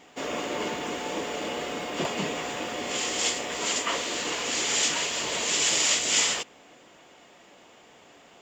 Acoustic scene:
subway